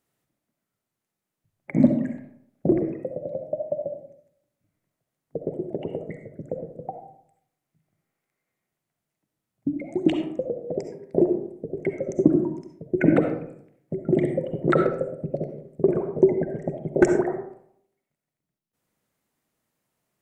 A hydrophone recording of air bubbles being blown through a Plastic tube underwater.Title denotes diameter of tube. DIY Panasonic WM-61A hydrophones > FEL battery pre-amp > Zoom H2 line-in.